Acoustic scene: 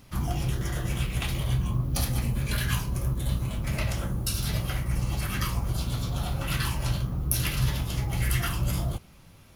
restroom